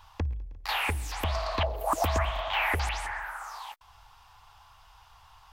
Drumloops with heavy effects on it, somewhat IDMish. 130 BPM, but also sounds good played in other speeds. Slicing in ReCycle or some other slicer can also give interesting results.
beats, drumloops, effects, glitch, idm, processed